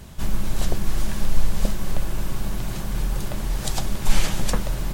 Wersi PianoStar 2000 - ca. 1970 Analogue E-Piano / Organ
some hitting of the keys
Analouge, Keys